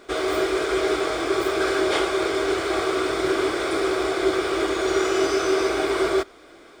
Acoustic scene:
subway